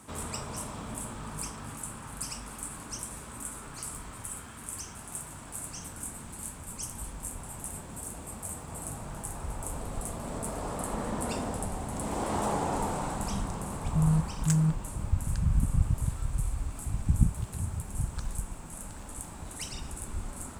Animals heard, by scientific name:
Yoyetta australicta